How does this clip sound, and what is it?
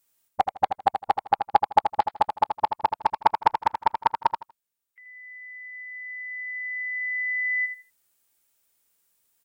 LAABI Rami 2014 2015 heartFailure
HOW I DID IT?
Generate click track (60 bpm, individual click duration 3 ms, 80 Midi pitch of strong and weak clicks)
Duplicate on another track with a start time offset of 0.50 seconds.
Mix and render
Apply effects: click supression and progressive variation of pitch (30% increase in tempo)
Generate silence (0.5 seconds)
Generate risset drum (2000 hz, 6 seconds decay)
Apply effects: Reverse direction
HOW CAN I DESCRIBE IT? (French)----------------------
// Typologie (Cf. Pierre Schaeffer) :
N" (Itération tonique) + V (continu Varié)
// Morphologie (Cf. Pierre Schaeffer) :
1- Masse:
- Son "cannelé"
2- Timbre harmonique:
Froid
3- Grain:
Son lisse, grain fin.
4- Allure:
Absence de vibrato
5- Dynamique :
Attaque graduelle et progressive
6- Profil mélodique:
Variations scalaires puis variations serpentines
7- Profil de masse
Site :
Strate unique. Son quasiment à la même hauteur.
Calibre :
Amplification des basses pour la deuxième partie du son.
artificial, beep, beeping, death, electronic, failure, heart, monitor, rate